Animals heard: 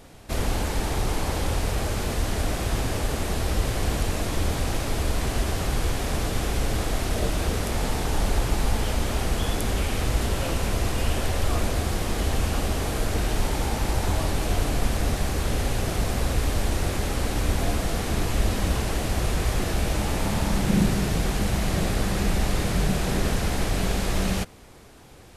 Scarlet Tanager